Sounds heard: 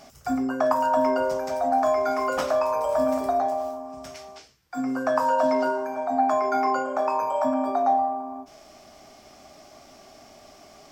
keyboard typing, phone ringing